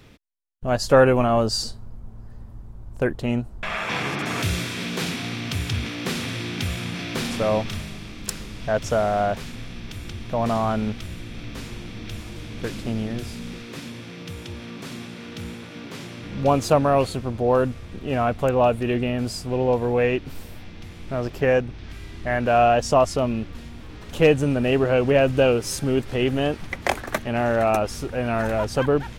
Audio from a mini-documentary about skateboarding. Whole documentary audio.